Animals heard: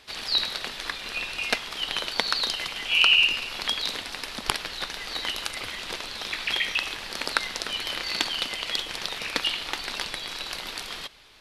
Apapane, Iiwi, Omao